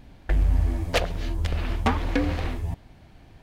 odd percussions with cello ?
atmosphere, baikal, electronic, loop, percussion